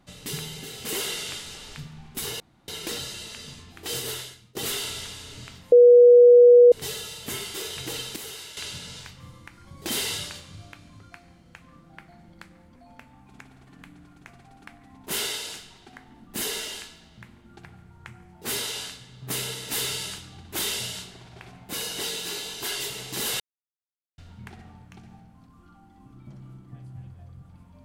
Prominent Cymbals and Xylophones
Cymbals and xylophones practicing.
percussive, cacophonous, percussion, college, music, practicing, cymbals, prominent-cymbals-and-xylophones, football, practice, ambience, band, band-practice, noisy, prominent, xylophones